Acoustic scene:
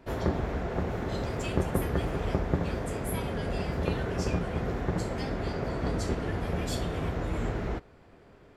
subway